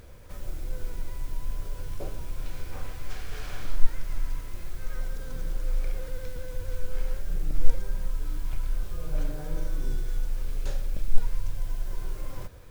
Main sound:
mosquito